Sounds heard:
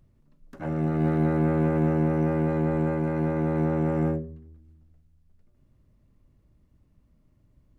bowed string instrument, musical instrument, music